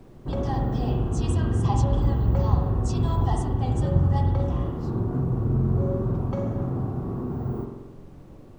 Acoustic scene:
car